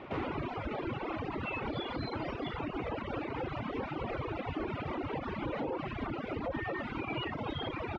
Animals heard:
Hermit Thrush